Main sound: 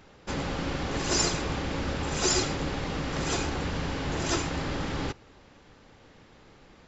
slide rail